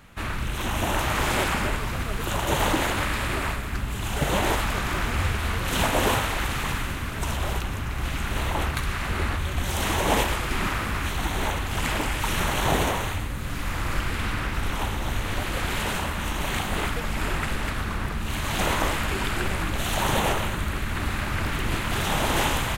abudhabi beach
I am sitting a the citybeach of Abu Dhabi. waves and people...
shore, field-recording, water, ocean, waves, coast, beach, binaural, wave, sea, seaside